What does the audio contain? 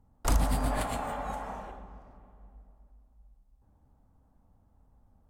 Heavily relying on granular synthesis and convolution